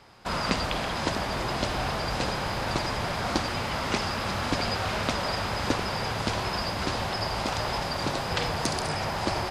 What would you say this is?
A strange amplified event somewhere, could not find it but heard it on the wind and on the DS-40.
field-recording, party